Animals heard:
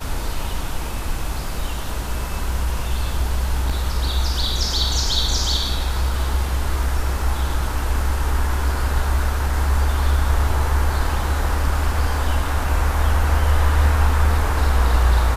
Ovenbird, Red-eyed Vireo